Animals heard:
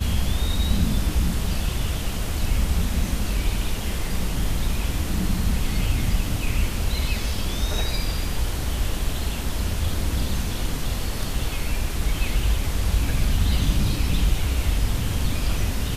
American Robin, Black-throated Green Warbler, Eastern Wood pewee